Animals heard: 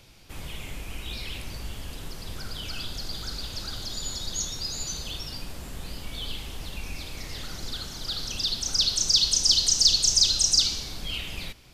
Blue-headed Vireo, Brown Creeper, Ovenbird, Red-eyed Vireo, Rose-breasted Grosbeak